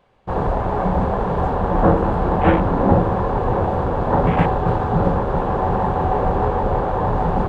Atmosphere in the cold tambour of the passenger wagon. Wheels rolling on the rails. The thunder wagon hitch.
Recorded 01-04-2013.
XY-stereo, Tascam DR-40, deadcat